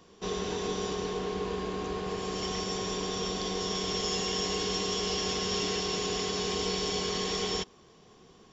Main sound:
pump